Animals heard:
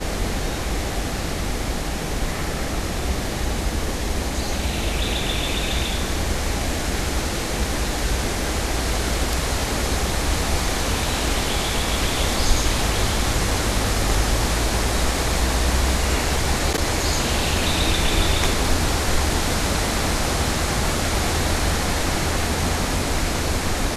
House Wren